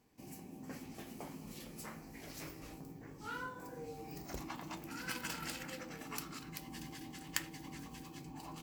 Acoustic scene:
restroom